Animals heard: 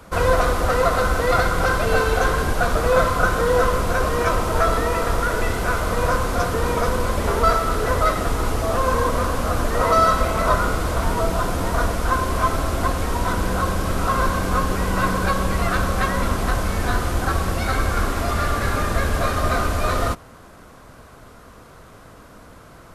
Canada Goose